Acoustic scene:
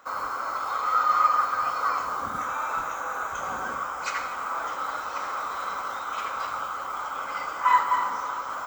park